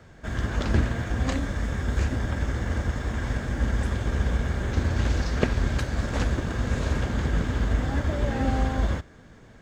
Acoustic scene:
residential area